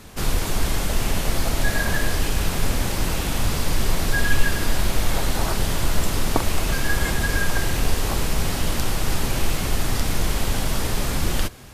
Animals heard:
Blue Jay